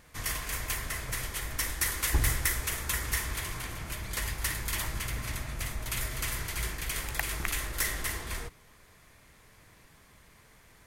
SonicSnap SASP PauJordiJoanMarc
Field recordings from Santa Anna school (Barcelona) and its surroundings, made by the students of 5th and 6th grade.
6th-grade, cityrings, sonicsnaps, spain